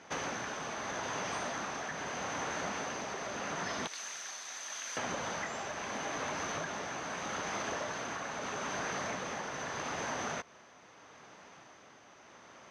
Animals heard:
Buff-throated Saltator